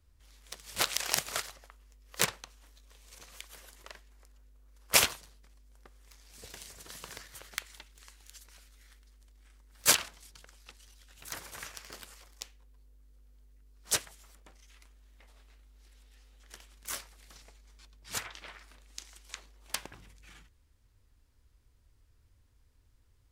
Paper Tear
Some sounds of pieces of paper being torn. Recorded with ME-66 into Tascam DR40
paper, rip, ripping, tear, tearing